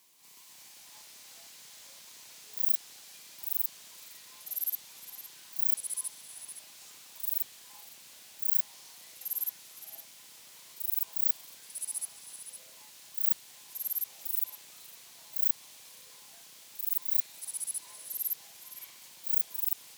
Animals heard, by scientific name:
Pterolepis spoliata